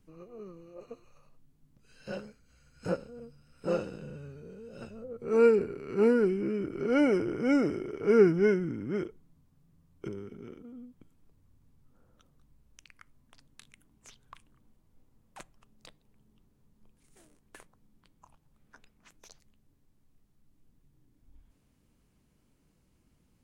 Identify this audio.
110819-002 boca rui#362B30B
A crude recording of wet sound made with my mouth (some funny moans too)
Una grabación cruda de sonidos hechos con mi boca, entre húmedos y expresivos.
grabados con una zoom h4-n
impersonation, vocal, wet-sounds, Zoom-H4N